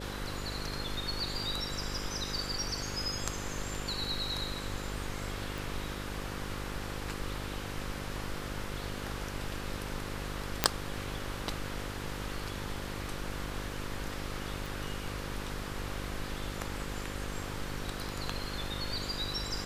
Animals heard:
Blackburnian Warbler, Winter Wren